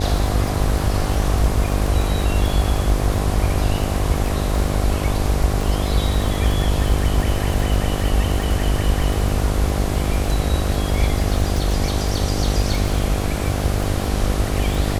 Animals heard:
Black-capped Chickadee, Northern Cardinal, Ovenbird